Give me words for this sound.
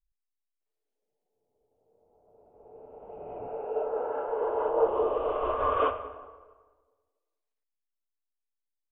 Ambient Noise
A strange ambient sound which sort of sounds like a mix between breathing, whispering and ringing. I'm not entirely sure how I made it, but I think it might have been my voice directly recorded onto my laptop with some paulstretch and other effects added.
Created 12/03/2019
ambience, atmosphere, eerie, ambiance, background, horror